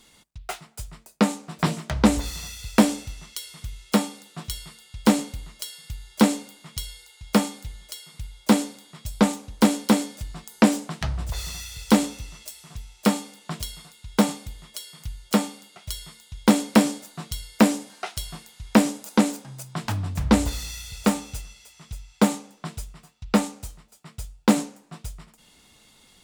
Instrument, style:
drum kit, rock